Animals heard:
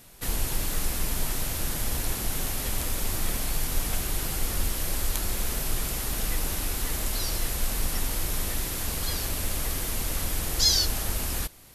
Hawaii Amakihi